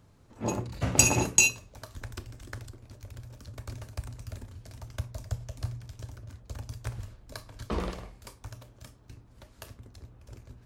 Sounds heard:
cutlery dishes, keyboard typing